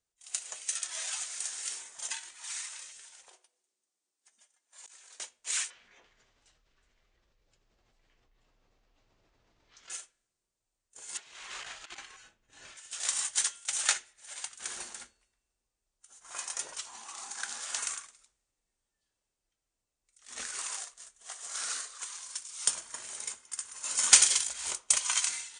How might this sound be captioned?
sheet metal pieces drag on workshop floor various1
drag, floor, metal, pieces, sheet, various, workshop